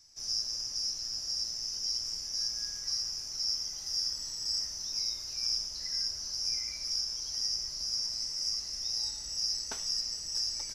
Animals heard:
Black-faced Antthrush, Buff-throated Woodcreeper, Hauxwell's Thrush, Piratic Flycatcher, Screaming Piha